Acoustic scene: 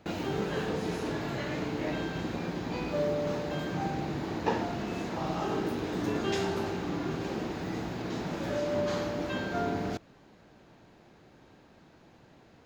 cafe